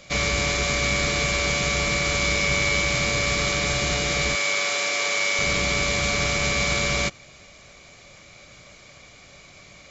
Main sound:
pump